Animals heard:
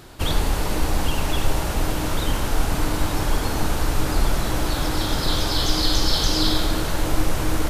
Ovenbird, Red-eyed Vireo